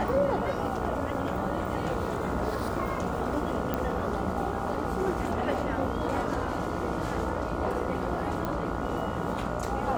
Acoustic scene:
crowded indoor